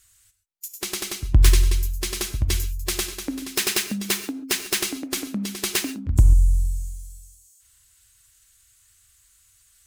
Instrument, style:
drum kit, hiphop